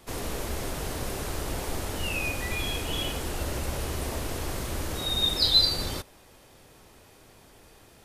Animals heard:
Hermit Thrush